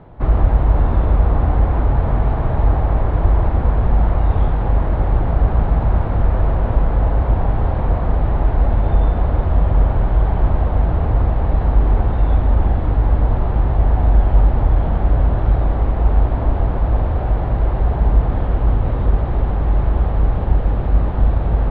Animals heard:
Black-capped Chickadee, Blue Jay